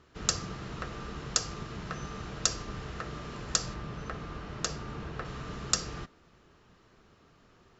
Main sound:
valve